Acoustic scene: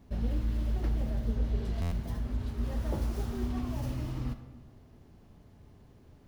bus